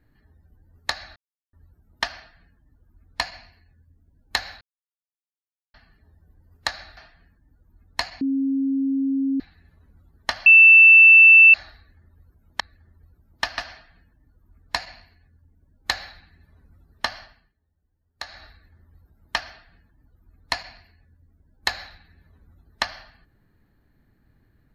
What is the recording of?
metronome saund,recorded on the zoom h5 at home
metronome, timer